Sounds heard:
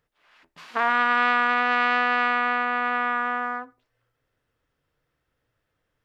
trumpet, brass instrument, musical instrument, music